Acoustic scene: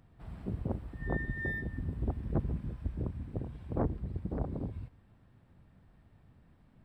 street